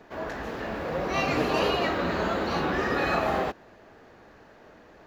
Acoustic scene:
crowded indoor